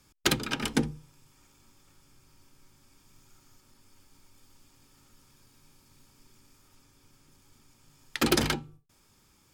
Sound of a cassette deck, playing an audio cassette.
Recorded with the Fostex FR2-LE and the Rode NTG-3.